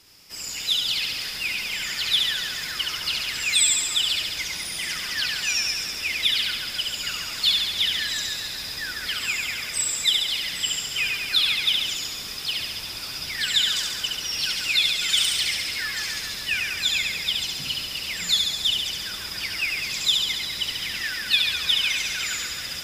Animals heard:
Black-backed Puffback, Scarlet-chested Sunbird, Southern Black-Flycatcher